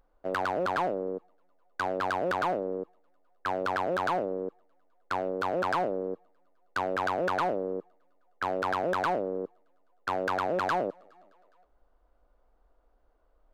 acid riff
abl3, acid, tb303